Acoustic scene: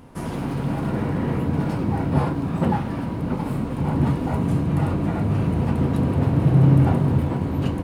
bus